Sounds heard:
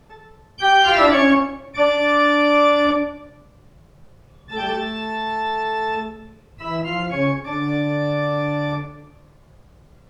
organ, keyboard (musical), musical instrument, music